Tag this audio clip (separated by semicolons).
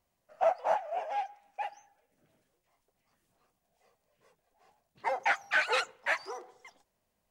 barking; dogs; whine